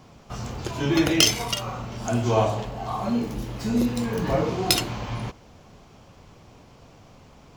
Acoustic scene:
restaurant